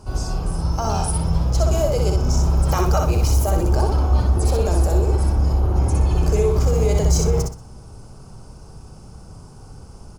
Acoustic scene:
car